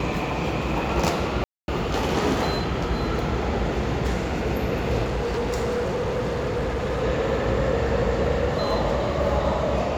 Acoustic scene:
subway station